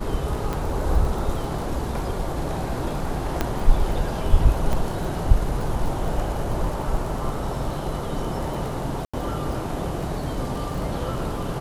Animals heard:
Canada Goose, Red-winged Blackbird